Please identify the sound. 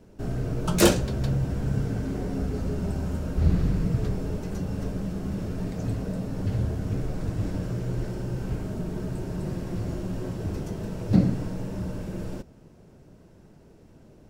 in an elevator with occasional neighbour neighbourhood noises and jabbering COMPRESSED
neighbourhood, jabbering, noises, neighbour, elevator